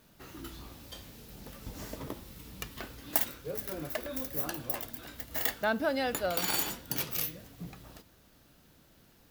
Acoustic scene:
restaurant